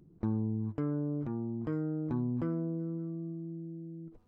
guitar abstract melody2
jazz guitar recorded